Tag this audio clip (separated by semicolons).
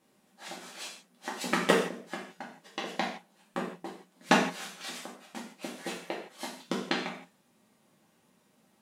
Action; Battle; Fight; Foley; Shoes; Shuffle; War